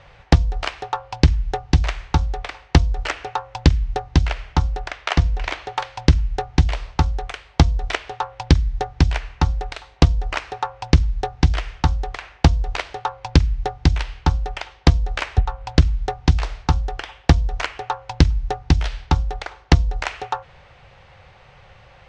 Savanna stomp groove
Based on the drum samples from GHANA drums this loop is suitable for hiphop and RnB beats. 32 bars long, almost 1:30 in length. The drums used beside the above mentioned is a clap created with the Stompbud VSTI, and a kick made with the Korg M1 VSTI.
Here is the track from which I derived this loop:
groove, culture, swing, loop, drums, ethnic, acoustic, africa, hiphop, clap, music, drum